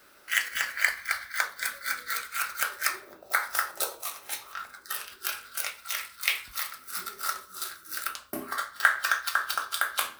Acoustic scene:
restroom